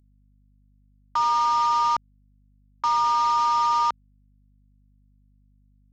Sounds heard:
telephone, alarm